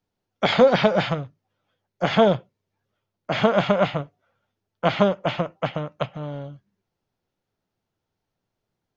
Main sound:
cough